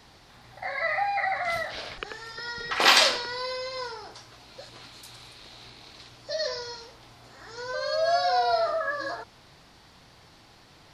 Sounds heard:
dog, domestic animals and pets, animal